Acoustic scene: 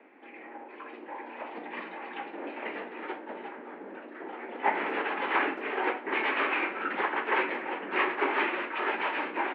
kitchen